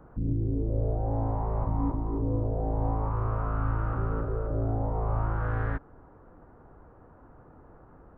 bass swell long 01 16bitmono 154bpm
This is a sample of me playing my 1976 Fender Jazz bass through a bunch of analog pedals.